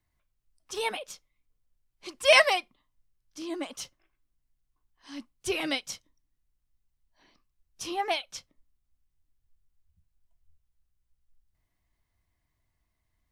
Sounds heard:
yell, shout, human voice